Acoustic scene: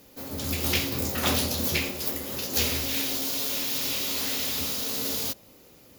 restroom